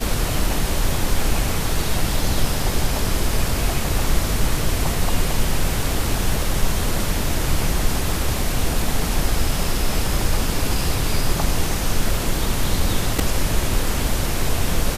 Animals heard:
Pine Warbler